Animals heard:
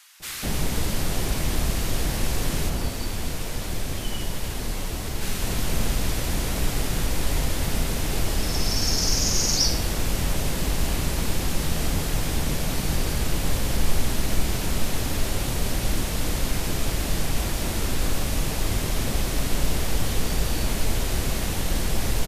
Black-throated Green Warbler, Hermit Thrush, Northern Parula